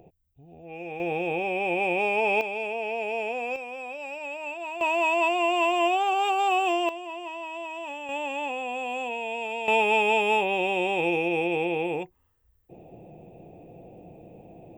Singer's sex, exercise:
male, scales